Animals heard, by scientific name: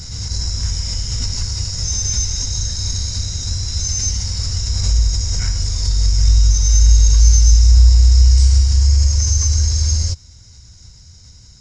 Pithecopus azureus